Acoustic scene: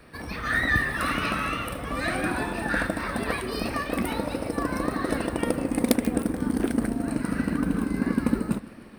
park